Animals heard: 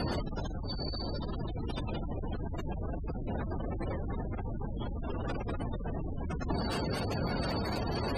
Black-throated Green Warbler